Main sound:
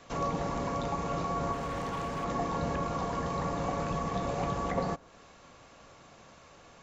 pump